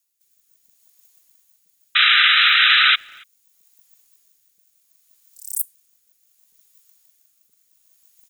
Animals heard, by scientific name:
Lluciapomaresius stalii